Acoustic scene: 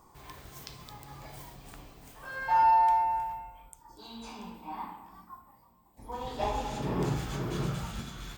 elevator